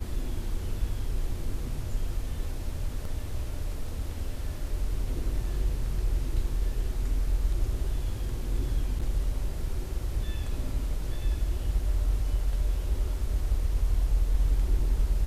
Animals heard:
Blue Jay